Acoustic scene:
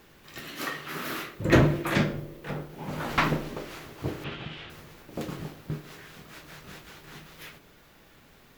restroom